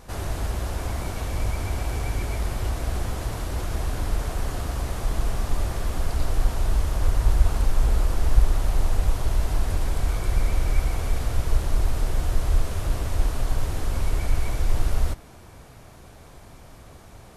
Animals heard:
White-breasted Nuthatch